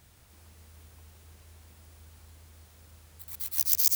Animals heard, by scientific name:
Pseudochorthippus montanus